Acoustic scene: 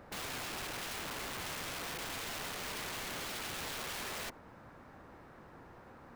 street